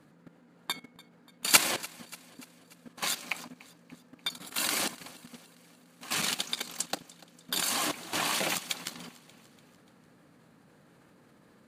breaking up, scooping, and dropping lots of ice in a big ice machine
Recorded at a coffee shop in Louisville, CO with an iPhone 5 (as a voice memo), edited in Audacity